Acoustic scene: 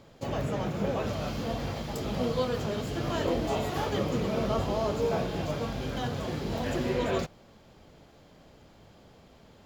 crowded indoor